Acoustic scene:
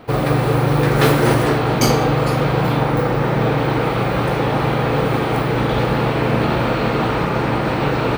elevator